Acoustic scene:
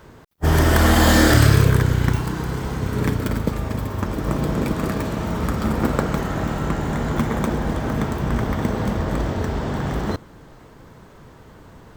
street